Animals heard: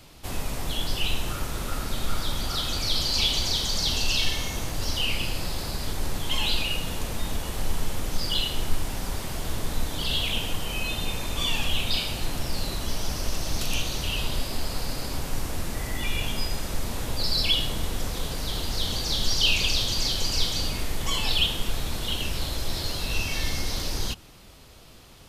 American Crow, Black-throated Blue Warbler, Ovenbird, Pine Warbler, Red-eyed Vireo, Wood Thrush, Yellow-bellied Sapsucker